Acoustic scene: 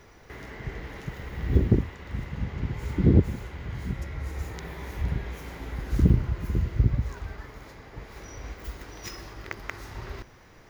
residential area